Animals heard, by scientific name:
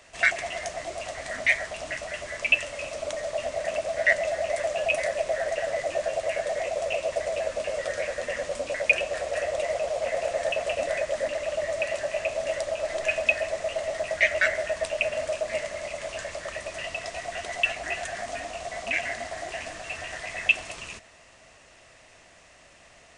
Boana bischoffi, Leptodactylus latrans, Rhinella icterica, Sphaenorhynchus surdus